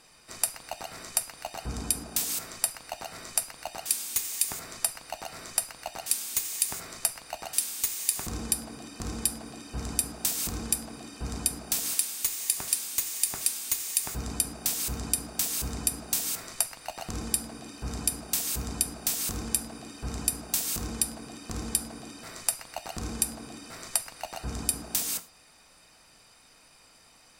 pd auto remix
Pure data patch.
This is a procedural remix of a track by drielnox.
data, pd, pure, remix